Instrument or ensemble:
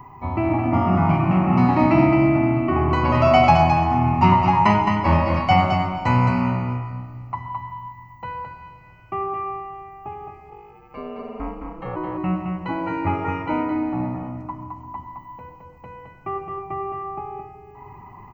solo piano